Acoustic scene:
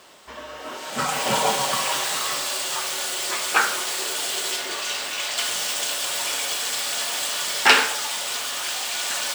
restroom